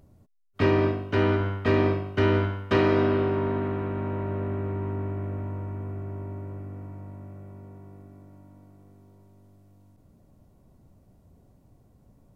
Piano Jazz Chords
music, jazz, piano